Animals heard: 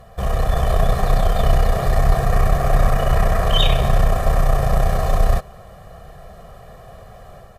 Blue-headed Vireo, Common Yellowthroat, Purple Finch